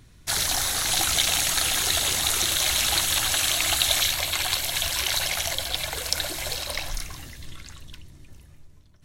cold water tap running water into sink
Cold water tap running into a sink in a public toilet. The microphone used for this was a AKG C1000s condenser mic.
water, environmental-sounds-research